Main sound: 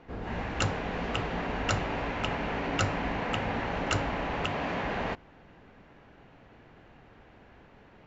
valve